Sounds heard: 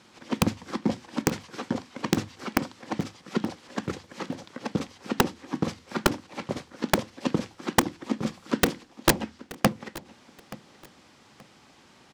run